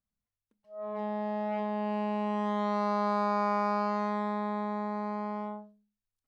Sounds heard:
wind instrument and woodwind instrument, musical instrument, music